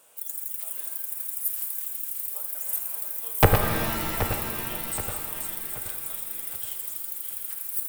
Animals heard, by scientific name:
Polysarcus denticauda